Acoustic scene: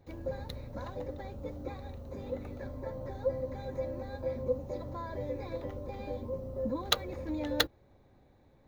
car